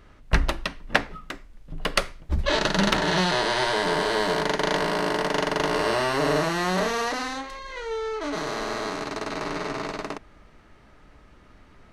Squeaky Door - 114
Another squeaky door in our hands...
Door, Squeaking